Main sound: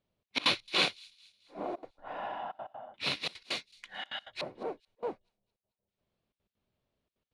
sniff